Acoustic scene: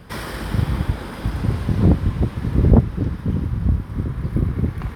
residential area